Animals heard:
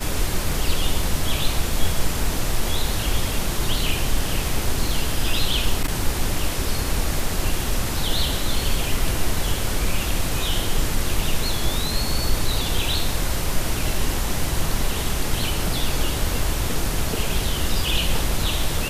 Blue-headed Vireo, Eastern Wood pewee, Red-eyed Vireo, Scarlet Tanager